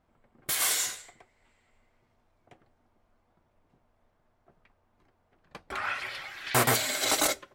the compression hiss as the soda machine fills the water with CO2, then the pressure release valve kicks in